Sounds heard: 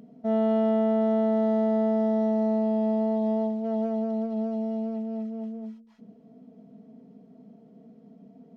wind instrument and woodwind instrument, musical instrument, music